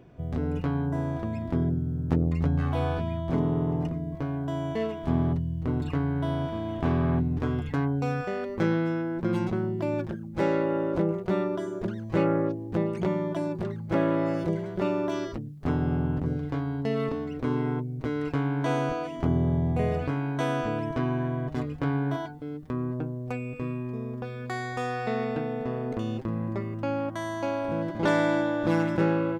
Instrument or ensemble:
acoustic guitar